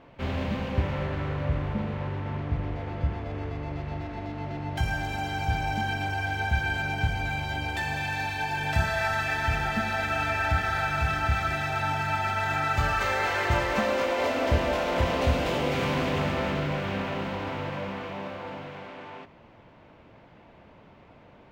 Years lost
Free soundtrack/ambient for using with various type of movies.The tone is almost grainy with influence of 70-80 progressive music.
progressive, classic, 80, 70, machine, lost, background, roman, civilization, time, atmosphere, grainy, ambient